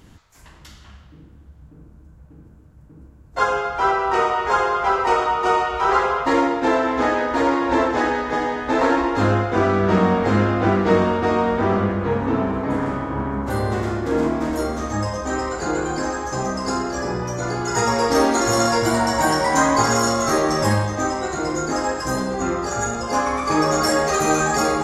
Orchestrion - I Can't Give You Anything
Orchestrion from "Imhof and Mukle 1895, Vöhrenbach, Black-Forest, Germany plays "I Can't Give You Anything But Love" by Jimmy McHugh.
Recorded in the "Deutsches Musikautomatenmuseum Bruchsal"
Recording: Tascam HD-P2 and BEYERDYNAMIC MCE82;